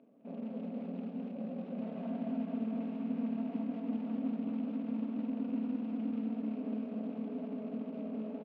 A quiet 30 second track that in some place has a short
motif or melody. Beginning with a 90 second sine wave,
and the wave was repeated, each time the repeated section
subjected to equalization shifts, in this case the Audacity
equalization module where I made modified the initial flat
equalization curve. Different from the multi-band EQ, the
changes are made manually. Followed by changes of pitch,
and also the comb filter which changes the length of
band separation. The last portion of the track has been
harmonically modified. The whole 90 second track was
made of copied or repeated sections and then
has been sized down to 30 seconds by increasing tempo--
shortening the track from beginning to end.